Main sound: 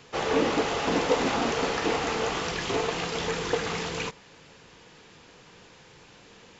pump